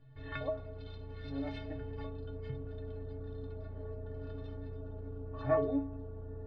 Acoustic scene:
car